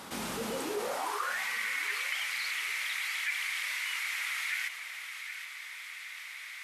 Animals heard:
Red-eyed Dove